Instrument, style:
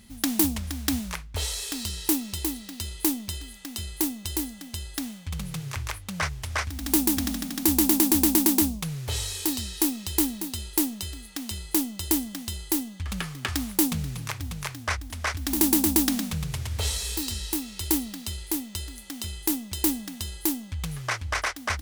drum kit, afrocuban